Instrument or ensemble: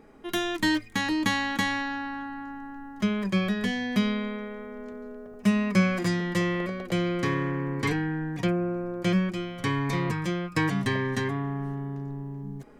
acoustic guitar